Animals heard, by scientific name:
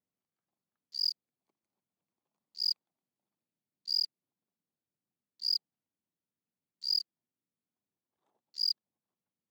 Gryllus assimilis